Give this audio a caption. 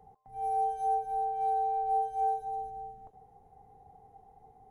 Great for magic circles in any game!